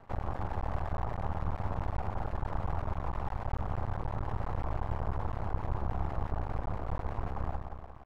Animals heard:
Black-capped Chickadee